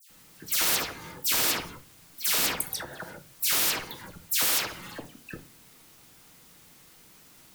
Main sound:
sniff